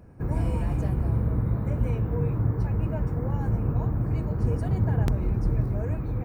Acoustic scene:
car